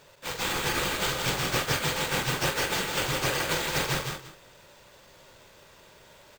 Accum Shift #1
Multiple breath sounds run through a granular-like auto pan
breath, pan, rhythmic, stutter